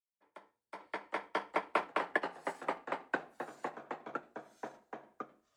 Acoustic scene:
kitchen